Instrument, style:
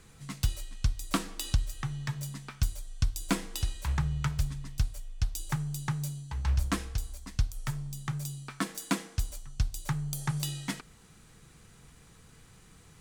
drum kit, afrocuban